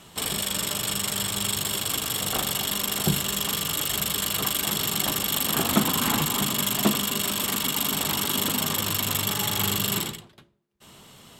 Electronic Gate Open 03
start, motor, machine, engine, gate